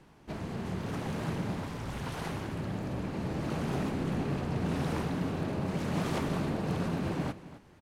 Duna River Ship Beach ZOOM0003
River Ship Beach
Ship, Peoples, beach, soundscape, field-recording, Humans, waves, Peaceful